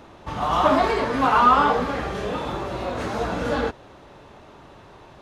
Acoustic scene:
cafe